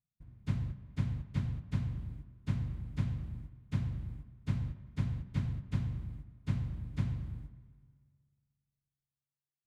FORF Drum Main Theme Perkusja 01
drums, percussion, percussion-loop